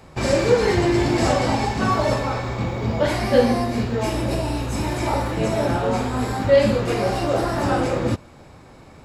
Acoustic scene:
cafe